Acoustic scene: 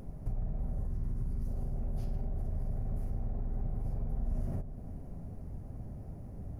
bus